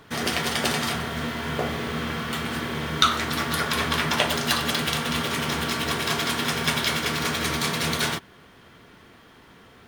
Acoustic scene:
restroom